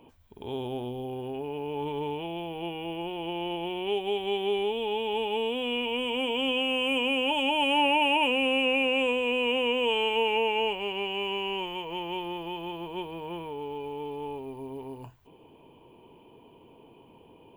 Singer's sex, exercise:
male, scales